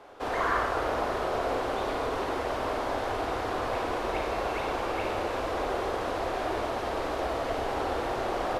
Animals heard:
Northern Cardinal, Red-bellied Woodpecker